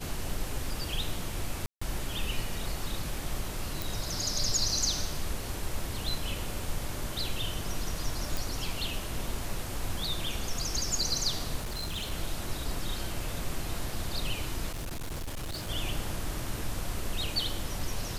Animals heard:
Black-throated Blue Warbler, Chestnut-sided Warbler, Red-eyed Vireo, Wood Thrush